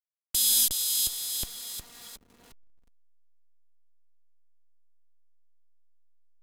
I used FL Studio 11 to create this effect, I filter the sound with Gross Beat plugins.
fxs, future, digital, lo-fi, sound-effect, computer, electric, robotic, sound-design, fx, freaky